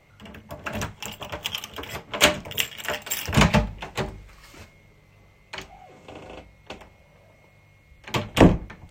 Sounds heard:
door open close, keychain